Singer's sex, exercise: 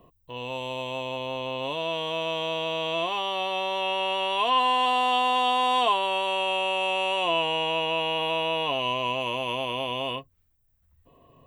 male, arpeggios